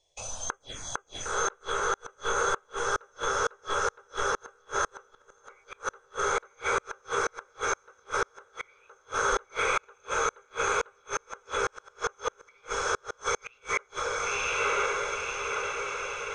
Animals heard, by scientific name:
Boana albomarginata, Boana faber